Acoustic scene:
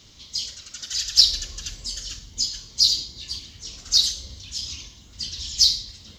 park